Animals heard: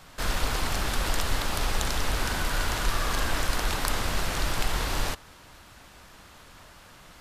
American Crow